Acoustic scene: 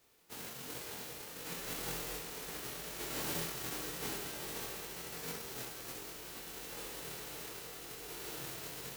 elevator